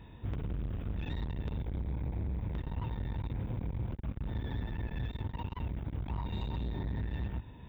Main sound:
mosquito